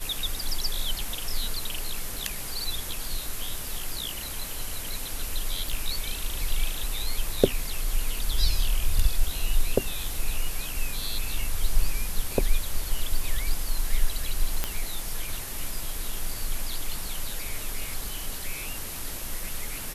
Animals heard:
Eurasian Skylark, Hawaii Amakihi